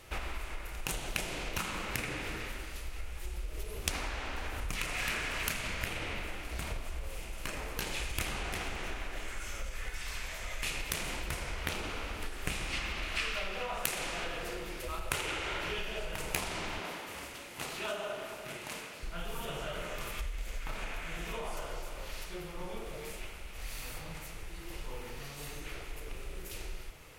Fight club trainings OMNI 27.02.16
OMNI recording made with Roland R-26 built-in mics in fight-club gym during training.